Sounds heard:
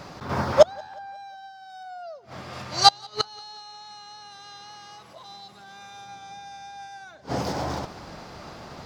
traffic noise and roadway noise, motor vehicle (road), vehicle